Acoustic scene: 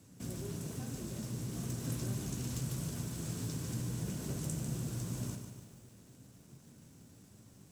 kitchen